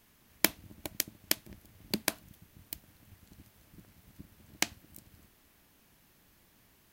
1950s Rapid No 20 woodstove
Pine and juniper fire in 1950s "Rapid No. 20" kitchen woodstove.
woodstove, flame, cast-iron, pine, fire, juniper, crackle, fireplace, sparks, burning, burn, flames, field-recording, crackling